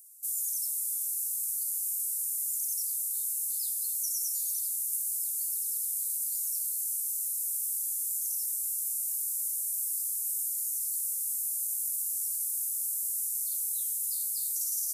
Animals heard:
Dusky Flycatcher, Fox Sparrow, Mountain Chickadee, Western Tanager